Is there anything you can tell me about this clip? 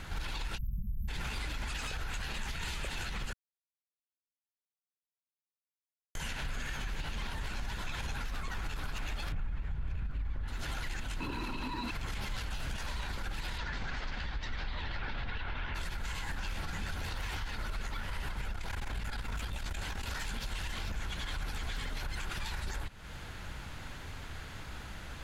This was recorded near the famous foot-bridge in Luzern in December 2008. The seagulls were being fed and were quite aggressive! I used the M-Audio Mk-II microphone
car-motor, church-bells, city-collage, seagulls, swiss-speaking